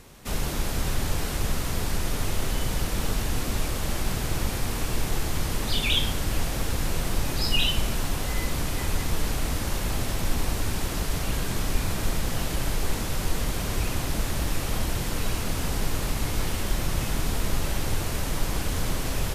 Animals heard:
Hermit Thrush, Red-eyed Vireo